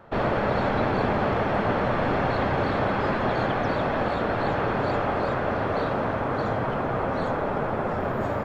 woodpecker clip Spr2011 Boston
Recorded April 7, 2011 - woodpecker in tree - both loud and soft tapping - Jamaica Plain neighborhood of Boston - environment includes cars and trains in background - Gear: Sennheiser K6/ME66 shotgun microphone and Marantz PMD660 recorder.